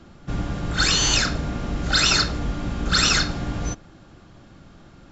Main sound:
slide rail